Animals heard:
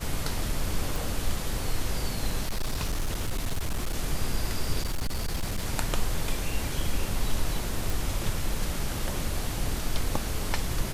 Black-throated Blue Warbler, Dark-eyed Junco, Swainson's Thrush